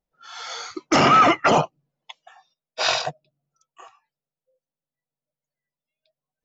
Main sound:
cough